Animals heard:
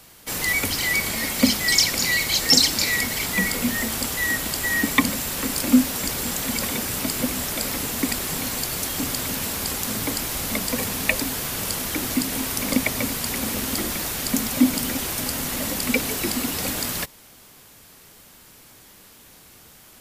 African Gray Hornbill, White-browed Sparrow-Weaver